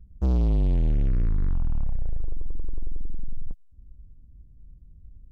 Ultra Subs 049
Ultra Subs were created by Rob Deatherage of the band STRIP for their music production. Processed for the ultimate sub experience, these samples sound best with a sub woofer and probably wont make alot of sound out of small computer speakers. Versatile enough for music, movies, soundscapes, games and Sound FX. Enjoy!